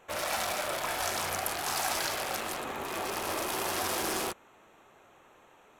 I let water inside my bathtub. For that I use the shower head and the tap. This recording was made with a Zoom H2.